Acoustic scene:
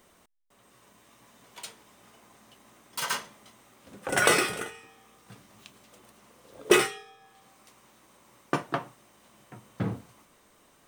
kitchen